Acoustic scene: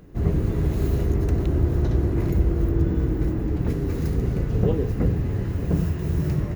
bus